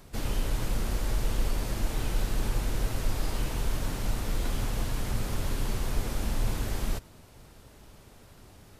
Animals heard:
Red-eyed Vireo